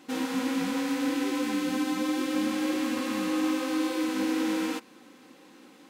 Korg Electribe 2 recorded with a Zoom H-5.
Minimal processing and conversion in ocenaudio.
More drones:
50s, 60s, 70s, atmosphere, creepy, dark, drone, experimental, fx, groovebox, haunted, horror, radiophonic, scary, science-fiction, sci-fi, sinister, space, spooky, synthesizer, terrifying, terror, weird